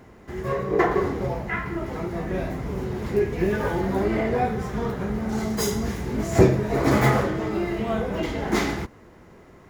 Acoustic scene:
crowded indoor